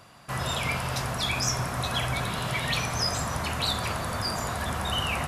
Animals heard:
Gray Catbird